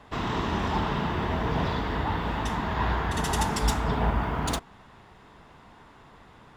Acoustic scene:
park